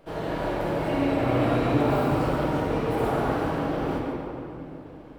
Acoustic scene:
subway station